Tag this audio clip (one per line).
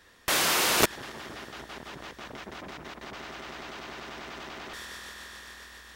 ambeint
circuit-bent
circuits
electro
glitch
noise
slightly-messed-with
static-crush